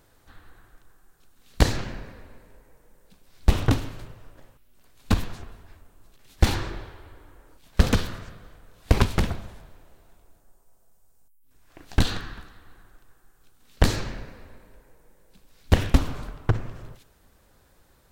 CLARKS Punches Hits heavier big boxing
reverb heavy body blows and falls.
punch, impact, thud, hit